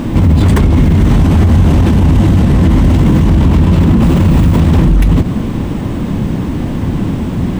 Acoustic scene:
car